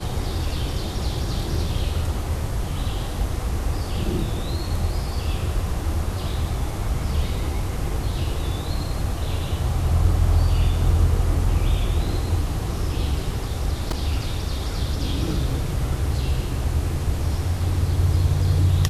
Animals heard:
Eastern Wood-Pewee, Ovenbird, Red-eyed Vireo